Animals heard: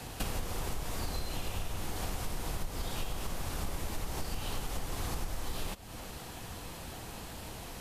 Eastern Wood pewee, Red-eyed Vireo